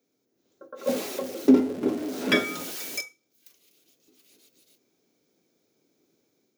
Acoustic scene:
kitchen